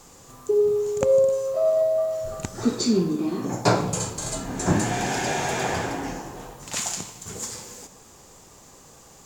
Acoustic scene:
elevator